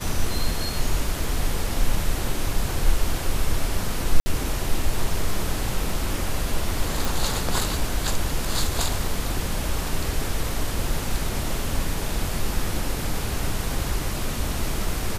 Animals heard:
Black-throated Green Warbler